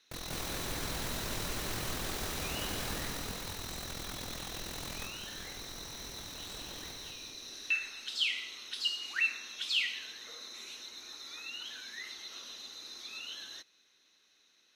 morning birds
Different birdsongs and calls in the garden of our Hotel in Uxmal, Yucatan, Mexico at 6 am. In the background 24 hours choir of cicada and crickets. I cut low frequences to get rid of the noisy generators in the background.Sony Dat-recorder, Vivanco EM35.
ambient, bird, birdsong, field-recording, rainforest, tropical